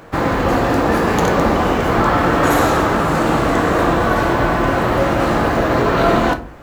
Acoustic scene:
crowded indoor